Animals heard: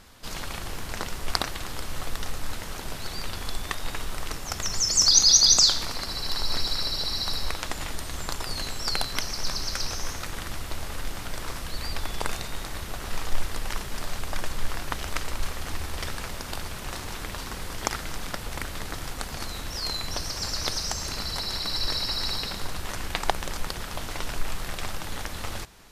Black-throated Blue Warbler, Blackburnian Warbler, Chestnut-sided Warbler, Eastern Wood pewee, Pine Warbler